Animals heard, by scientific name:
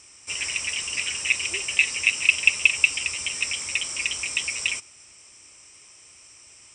Sphaenorhynchus surdus